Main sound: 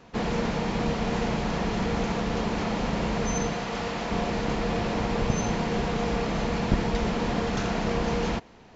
fan